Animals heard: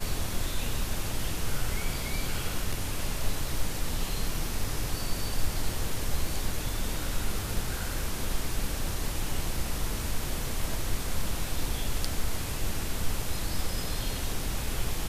American Crow, Black-throated Green Warbler, Tufted Titmouse